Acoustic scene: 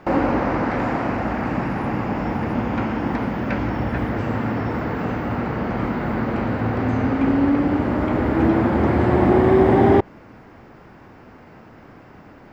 street